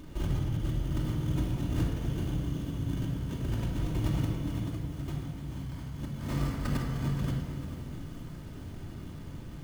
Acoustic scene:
street